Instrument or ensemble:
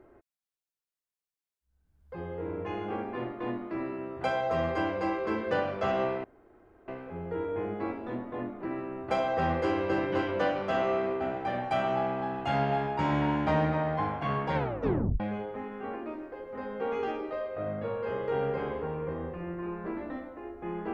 solo piano